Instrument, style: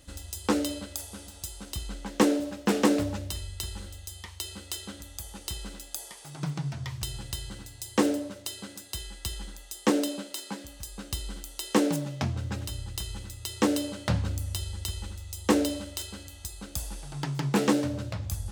drum kit, afrocuban